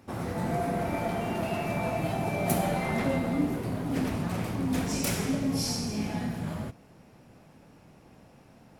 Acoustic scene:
subway station